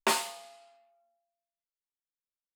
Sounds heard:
snare drum, drum, percussion, musical instrument, music